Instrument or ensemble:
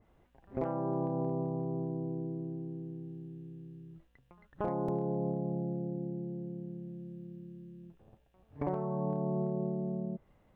electric guitar